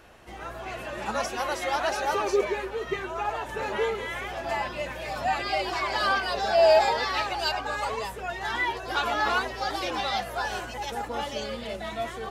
crowd ext enclosed market medium busy Haitian walla2
crowd ext enclosed market medium busy Haitian walla